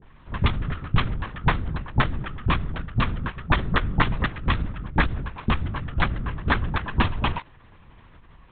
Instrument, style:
drum kit, jazz